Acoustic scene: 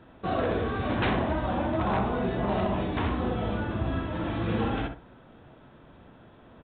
crowded indoor